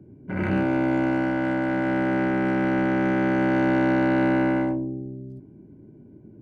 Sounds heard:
bowed string instrument, musical instrument, music